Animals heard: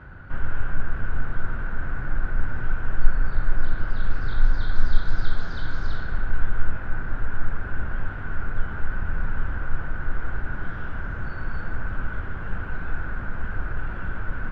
Black-throated Green Warbler, Ovenbird